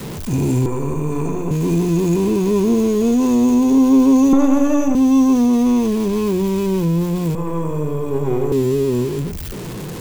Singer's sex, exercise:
male, scales